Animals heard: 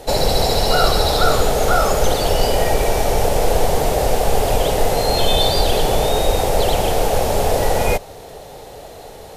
American Crow, Blackburnian Warbler, Brown Creeper, Eastern Wood pewee, Pine Warbler, Red-eyed Vireo, Wood Thrush